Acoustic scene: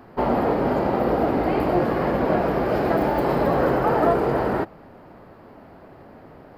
crowded indoor